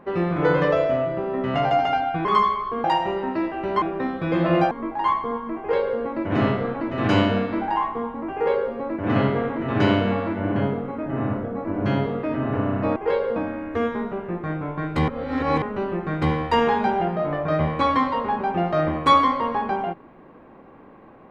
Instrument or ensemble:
solo piano